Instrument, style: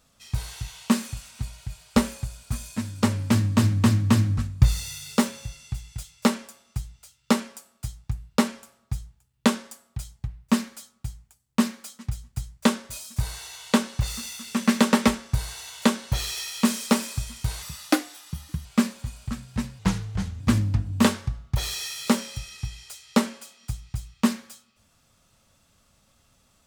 drum kit, rock